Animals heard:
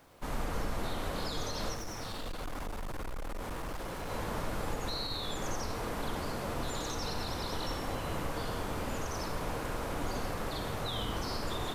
Dusky Flycatcher, Fox Sparrow, Mountain Chickadee, Western Wood-Pewee